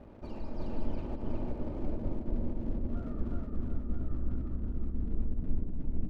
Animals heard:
American Crow, American Robin, Chestnut-sided Warbler, Pine Warbler